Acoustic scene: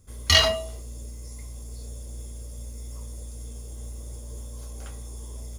kitchen